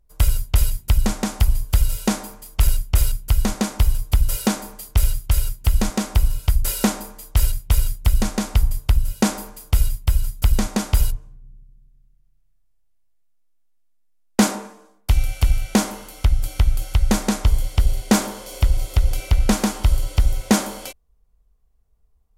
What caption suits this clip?
Rock - Funk drum loops @ 88 bpm
Drum loop in funk-rock style, 4/4 signature with a cicle of 7 on 8
drum, funk, loop